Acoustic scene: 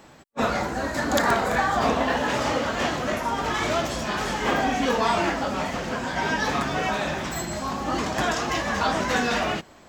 crowded indoor